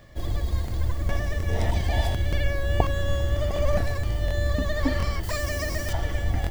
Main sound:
mosquito